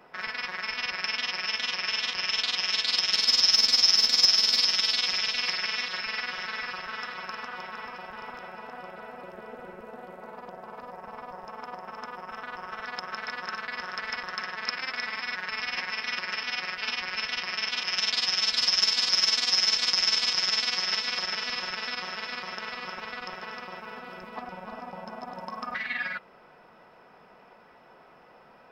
sparkling synth-loop in the key of B----------------------------------------------------------------------------------------------------------------------------------------------------------------------------------------------------------------------------------------------